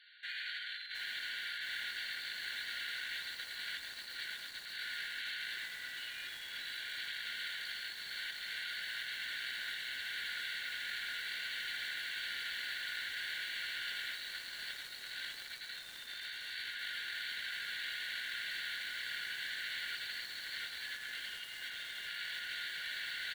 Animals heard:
Common Yellowthroat, Golden-crowned Kinglet, Hermit Thrush, Magnolia Warbler